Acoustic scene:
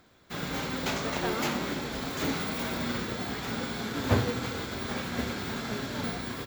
cafe